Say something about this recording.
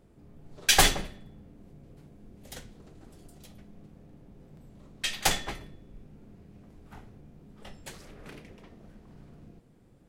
Heavy steel door opening and closing
H4, shut, door, doors, zoom